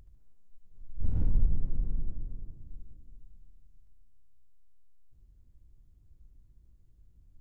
loud bassy rush of sound being sucked out of a room
whoosh, spooky, loud, creepy, woom, sound, weird, bass, dramatic, spacial, mystical, magic, scary